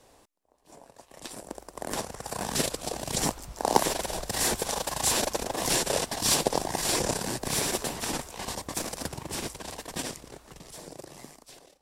Walking on snow 3
walk, frost, foot, walking, winter, feet, ice, footsteps, snow, ground, steps, step, footstep, running, freeze